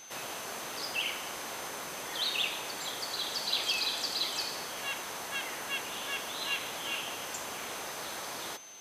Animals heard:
Ovenbird, Red-breasted Nuthatch, Red-eyed Vireo, Scarlet Tanager